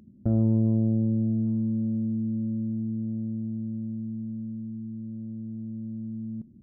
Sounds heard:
bass guitar, guitar, plucked string instrument, musical instrument, music